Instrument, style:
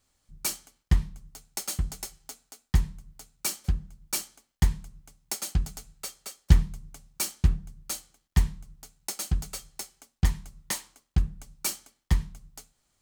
drum kit, reggae